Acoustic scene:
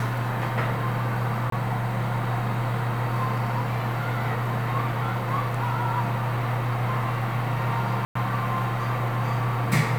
elevator